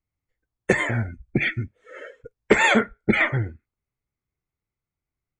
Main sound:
cough